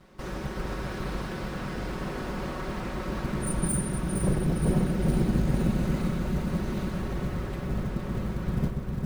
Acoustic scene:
street